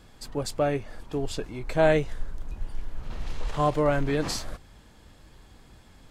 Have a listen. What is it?
Small Harbour Ambience